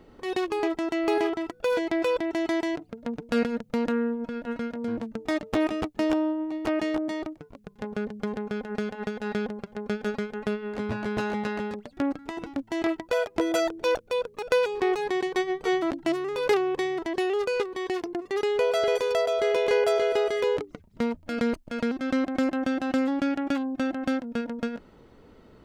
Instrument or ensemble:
acoustic guitar